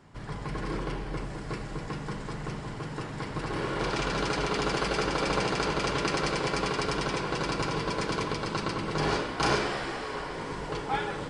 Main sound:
motorcycle